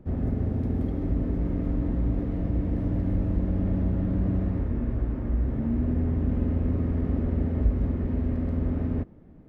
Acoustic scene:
car